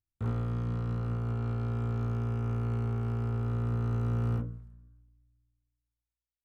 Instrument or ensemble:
contrabass